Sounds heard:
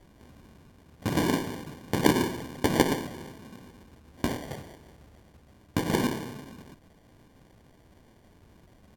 fireworks, explosion